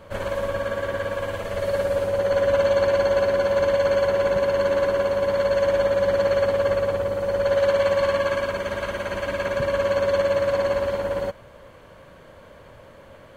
Japan Matsudo Hotel Room Noisy Air Vent
In Matsudo, Japan, the air ventilation of my hotel room made a strange noise for a while.
Recorded with Zoom H2n in MS-Stereo.
Japan, ac, air-conditioner, air-exhaust, airconditioner, exhaust, machine, noise, range-hood, sucking, vent, ventilator